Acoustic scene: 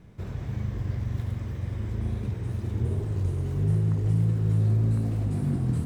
street